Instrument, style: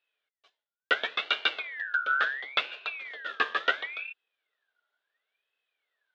drum kit, hiphop